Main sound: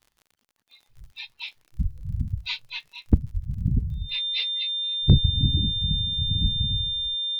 sniff